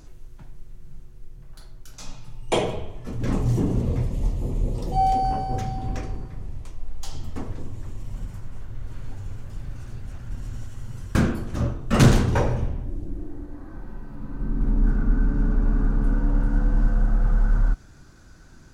Elevator ascending two floors, much peaking on doors and electric motor sound
Elevator ascending two floors. Lots of peaking when the doors open/close, and when an extra motor sound begins. Recorded at Shelby Hall, The University of Alabama, spring 2009.
field-recording, motor, elevator